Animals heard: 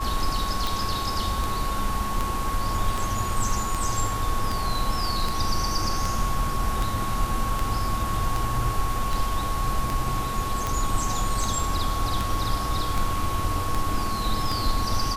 Black-throated Blue Warbler, Blackburnian Warbler, Ovenbird, Red-eyed Vireo